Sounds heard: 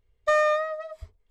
wind instrument and woodwind instrument, musical instrument, music